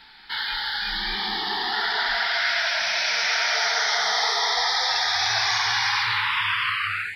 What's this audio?
Barley Sf Skyline Fixed02
Click the little, "Change Display," icon above, and you'll see that this sound is, in fact, a self-portrait along the San Francisco city Skyline. The audio was generated through an interpolation process in which xy values were assigned to a photograph. The data was then interpolated as audio with varying frequency and amplitude according to color placement within that grid. (x = time, y = frequency.) The result is that you can listen to a picture of the San Francisco city skyline, or anything else for that matter.
You'll note that the image appears to be distorted within the spectrograph, this is because frequency is really a logarithmic value, thus the visual reproduction of the interpolated audio data will be squished.
Campus-Gutenberg, Engineering, photosounder, spectrograph